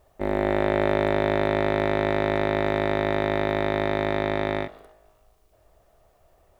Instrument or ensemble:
accordion